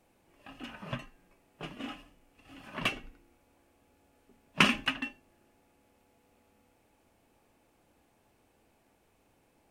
cover sound
A cover :stew pan.
Use this sound like the opening of diver helmet.